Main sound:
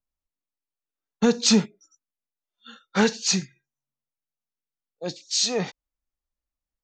sneeze